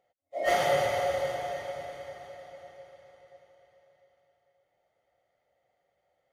resonating sound with no attack, used to announce a title of a place